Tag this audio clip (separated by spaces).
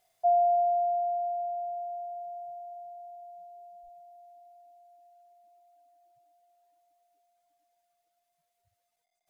bell celesta chimes keyboard